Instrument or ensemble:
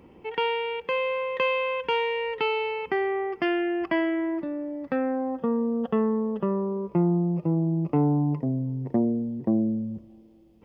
electric guitar